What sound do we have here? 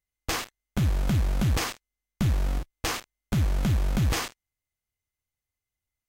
Atari ST Beat 04
Beats recorded from the Atari ST
Atari, Drum